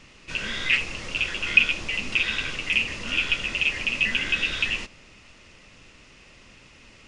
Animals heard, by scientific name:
Leptodactylus latrans, Scinax perereca, Sphaenorhynchus surdus